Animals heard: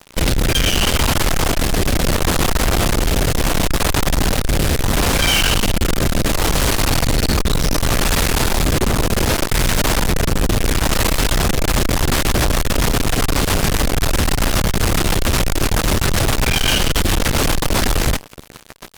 Black-throated Green Warbler, Blue Jay